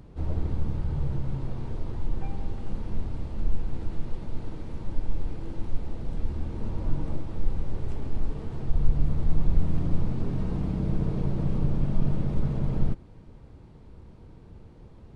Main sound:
bus